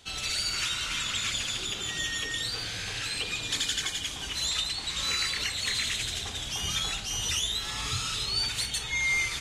birdsInTree mexico
gathering of uncountable birds in one tree in the village of pochutla, oaxaca, mexico
field-recording, ambient, mexico, binaural, nature